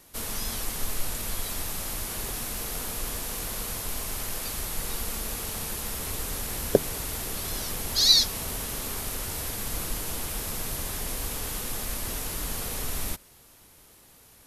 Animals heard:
Hawaii Amakihi